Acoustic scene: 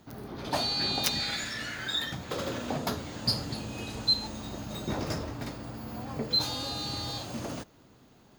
bus